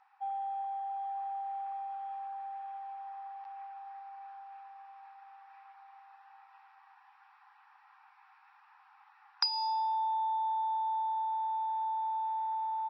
Bells Pitch Sampler
A series of single notes played and allowed to fully ring out on a set of orchestra bells.